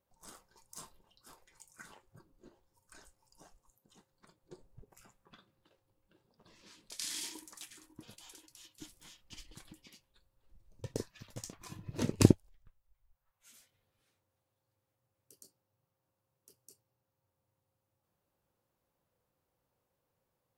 This is me eating Pringles. Recorded with a Rhode NT 1a in my home studio.
Eating, Foley, Pringles, Studio